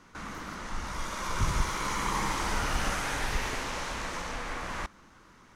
Car passing by
car, car-passing